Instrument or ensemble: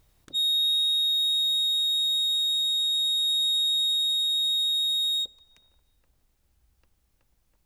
accordion